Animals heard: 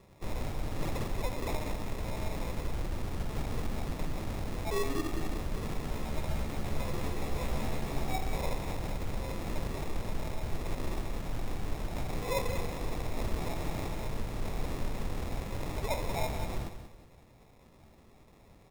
American Crow, Black-throated Blue Warbler, Blue Jay, Eastern Wood pewee, Ovenbird, Red-eyed Vireo, Wood Thrush